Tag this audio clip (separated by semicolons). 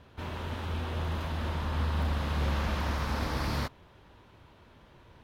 binaural; autumn; field-recording; traffic; crossroad; russia